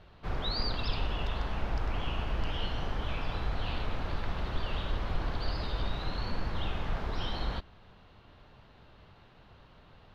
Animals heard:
Eastern Phoebe, Eastern Wood pewee, Red-eyed Vireo, Scarlet Tanager, Unknown Mammal